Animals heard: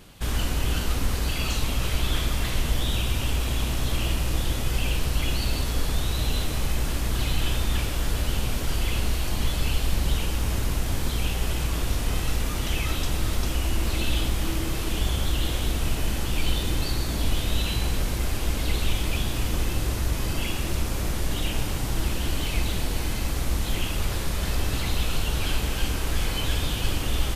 American Crow, Eastern Wood pewee, Red-breasted Nuthatch, Red-eyed Vireo, Scarlet Tanager, Unknown Mammal